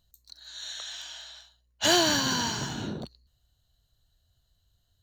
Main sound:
sigh